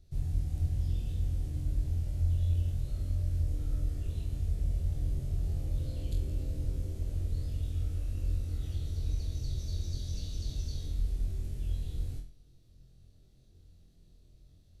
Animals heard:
American Crow, Ovenbird, Red-eyed Vireo